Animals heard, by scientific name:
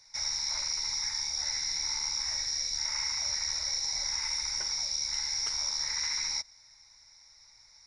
Boana albopunctata, Boana lundii